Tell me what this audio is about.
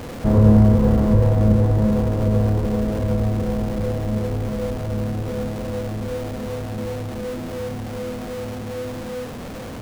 Hi everyone!
SFX for the scream moment in horror game or movies.
Software: Reaktor.
Just download and use. It's absolutely free!
Best Wishes to all independent developers.
phantom, sinister